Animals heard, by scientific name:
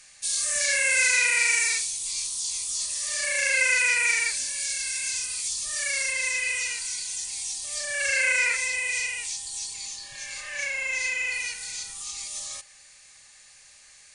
Physalaemus albonotatus